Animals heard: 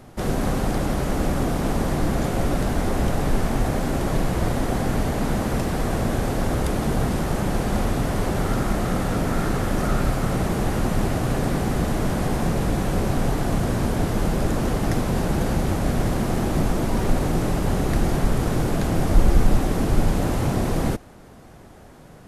American Crow